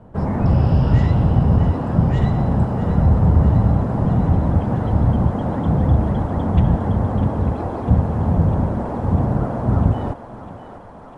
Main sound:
bird chirp